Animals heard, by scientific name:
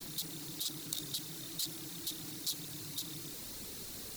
Poecilimon zimmeri